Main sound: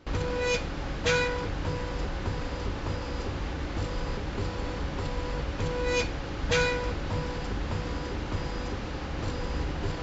slide rail